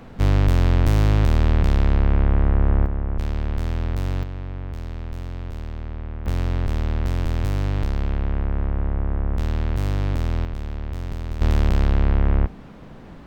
new joint2 low.R
square bass loop
bass, bassline, drum, jungle, loop, loops, rough, square